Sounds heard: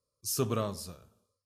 human voice